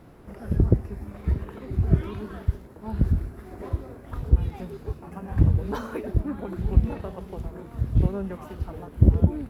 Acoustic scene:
park